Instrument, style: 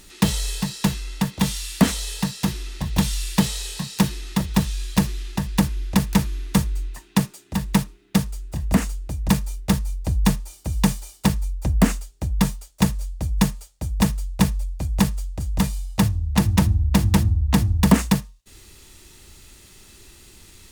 drum kit, jazz